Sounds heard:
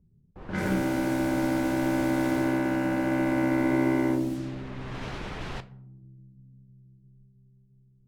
bowed string instrument, musical instrument, music